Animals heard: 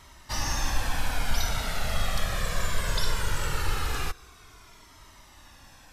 Black-capped Chickadee, Black-throated Blue Warbler, Blackburnian Warbler, Hairy Woodpecker